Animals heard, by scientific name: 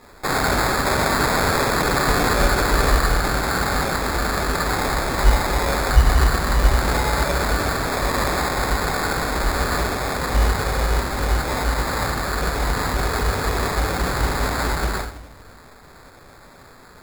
Omocestus viridulus